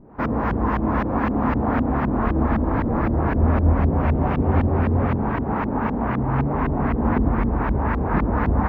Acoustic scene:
street